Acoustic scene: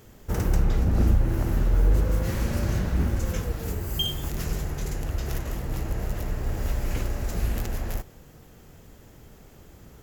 bus